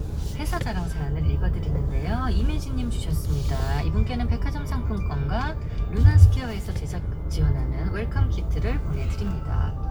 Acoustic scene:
car